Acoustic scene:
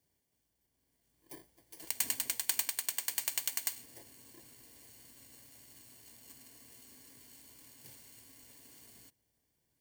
kitchen